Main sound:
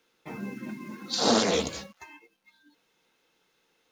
sniff